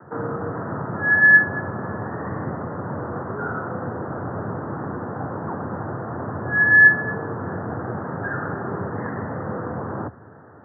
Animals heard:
Black-billed Thrush, Boat-billed Flycatcher, Buff-throated Saltator, Russet-backed Oropendola, Thrush-like Wren, Undulated Tinamou